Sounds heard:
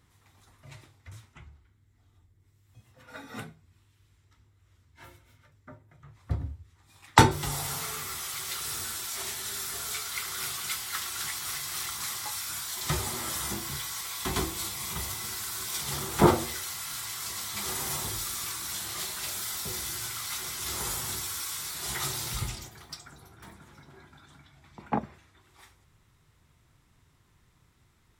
running water, wardrobe drawer open close